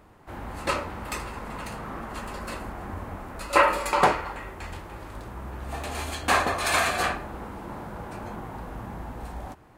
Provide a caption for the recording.
metalworking.handle 5
Worker handled metal sheet.
Recorded 2012-09-30.
builder, construction, noise, repair, rumble